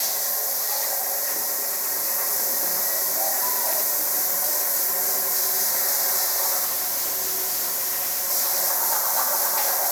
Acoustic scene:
restroom